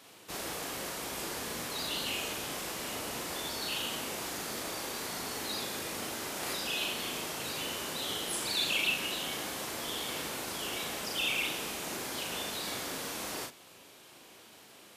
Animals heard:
Blue-headed Vireo, Red-breasted Nuthatch, Red-eyed Vireo